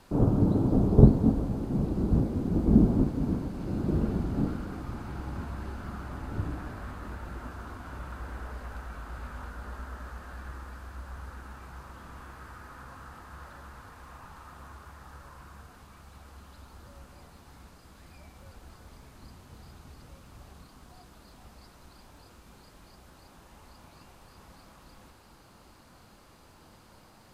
I have recorded a thunderstorm in 2 halves as it approached to Pécel. I used my MyAudio MP4 player.